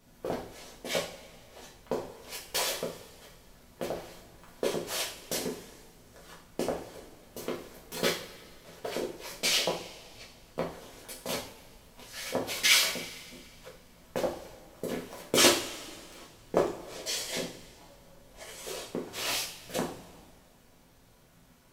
lino 13b sportshoes shuffle threshold
Shuffling on linoleum: sport shoes. Recorded with a ZOOM H2 in a basement of a house, normalized with Audacity.
footstep, footsteps, step, steps, walk, walking